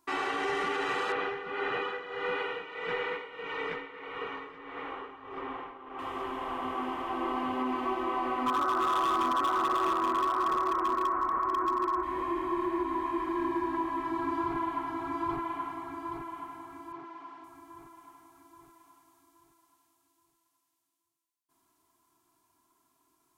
Trippy Dippy Fx
Guitar trippin on some psychedelics.
spaced, reverb, trippy, delay, guitar